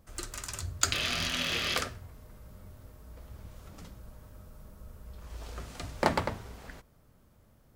A call from an old rotary phone